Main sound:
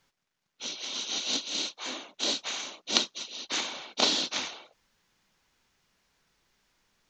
sniff